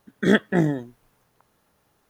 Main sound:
throat clearing